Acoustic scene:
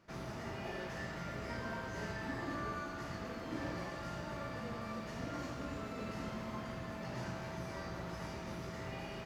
cafe